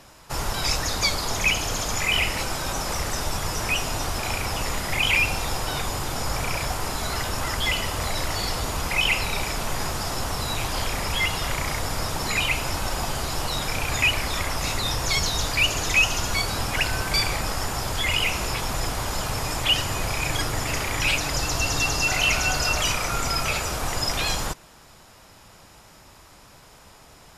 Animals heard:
Fork-tailed Drongo, Sulphur-breasted Bushshrike